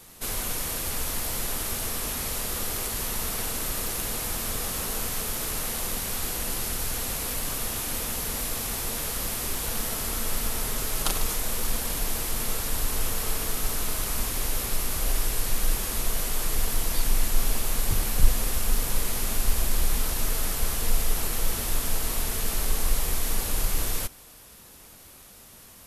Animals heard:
Hawaii Amakihi